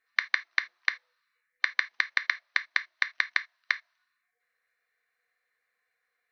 Typing sounds on iphone
message, cell, iphone, text, sms, phone, mobile, typing, telephone